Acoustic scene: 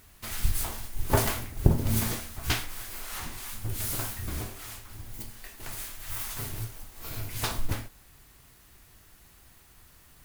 restroom